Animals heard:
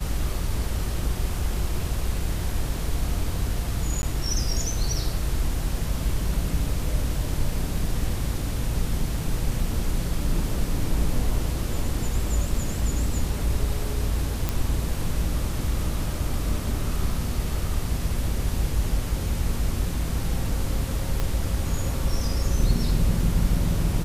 Black-and-white Warbler, Brown Creeper